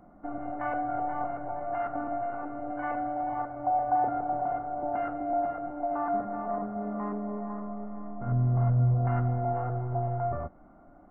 Loosely based on Rachmaninoff's Elegie in E Flat Minor. I played this on my Suzuki electric piano with midi to Music Maker daw, using Cinematic Synth virtual synthesizer.